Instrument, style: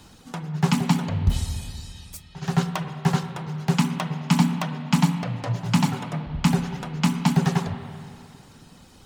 drum kit, soul